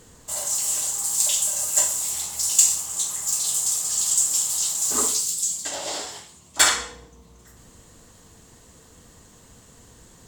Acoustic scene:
restroom